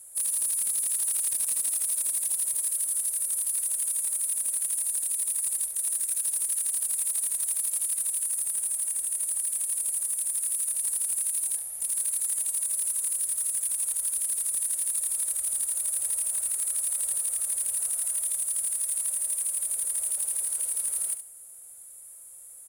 Grasshopper "singing" or chirping on an open field north of Cologne, Germany. Typical summer sound. Vivanco EM35 on parabolic dish with preamp into Marantz PMD 671. Background traffic humming filtered.